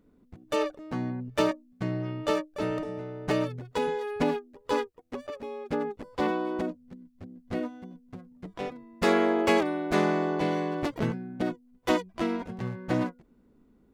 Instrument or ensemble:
acoustic guitar